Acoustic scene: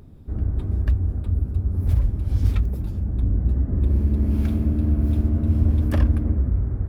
car